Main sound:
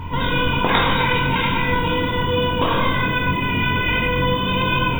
mosquito